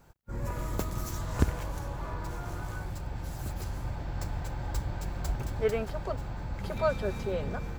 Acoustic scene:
car